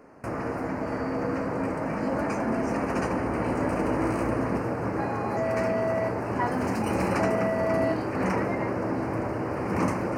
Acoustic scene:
bus